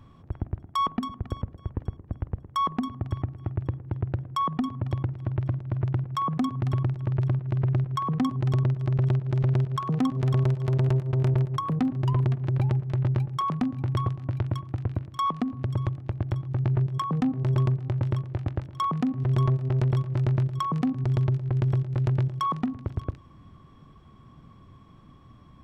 stsh 133 Cm anlg lead arp 9doAi
Analog monosynth recorded in my studio. Applied some light reverb, delay, and sidechain compression.
analog, techno, arp, sequence, Synth, melodic